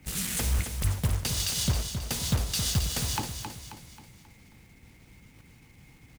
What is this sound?
Drums loop 140BMP DakeatKit-04
140bpm, drums, loop